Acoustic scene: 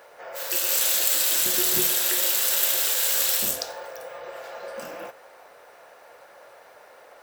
restroom